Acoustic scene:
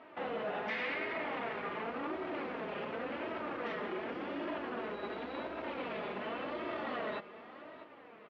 subway station